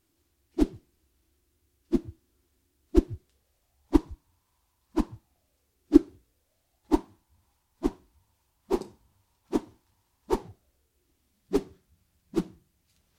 Centimeter diameter wooden dowel whistle through air.